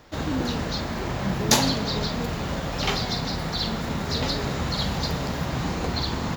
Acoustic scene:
residential area